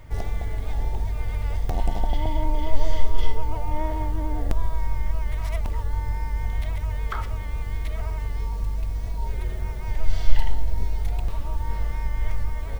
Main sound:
mosquito